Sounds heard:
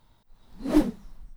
whoosh and swoosh and swish